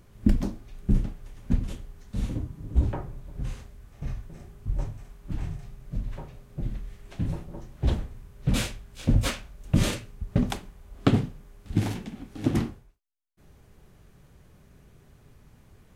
jf Footsteps
Footsteps on creaky, hardwood floor.
footsteps, walking